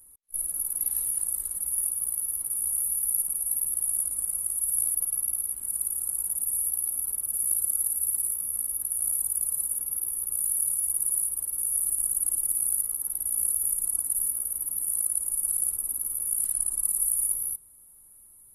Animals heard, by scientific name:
Tettigonia viridissima